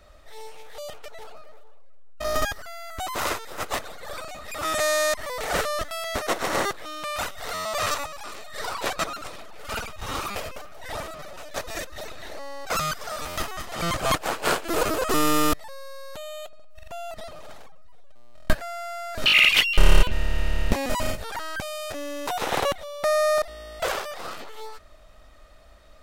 02 My cousin playing with our Mon0tendo walkie talkie
My cousin playing with a Nintendo-unit that sounds like a walkie-talkie.
silly, noise, glitch, useless, mangled, noise-dub, nifty